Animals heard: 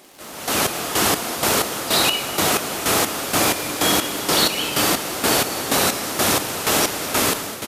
Black-throated Green Warbler, Hermit Thrush, Red-eyed Vireo